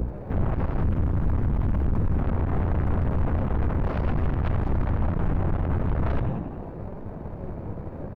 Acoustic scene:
bus